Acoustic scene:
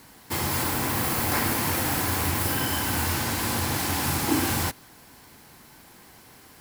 restaurant